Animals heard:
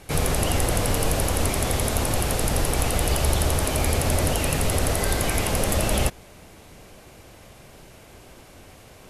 American Robin